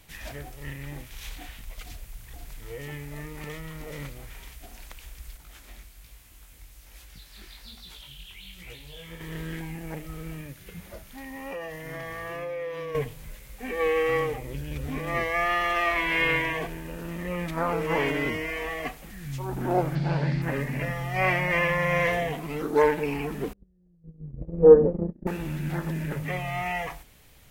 Karhut syövät ja murisevat / Bears eating and growling in a zoological park, brown bear. Spring, birds in the bg.
Karhut syövät, tuhinaa ja maiskutusta, tassuttelua lumessa. 40" alkaen voimakkaampaa ääntelyä, mylvimistä ja murinaa. Lopussa tassuttelua. Taustalla vähän alkukevään lintuja, hyvin vähäistä vaimeaa liikennettä.
Paikka/Place: Suomi / Finland / Ähtäri (eläinpuisto)
Aika/Date: 22.04.1975